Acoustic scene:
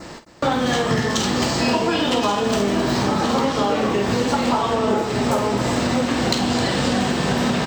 cafe